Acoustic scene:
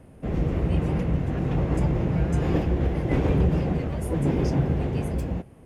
subway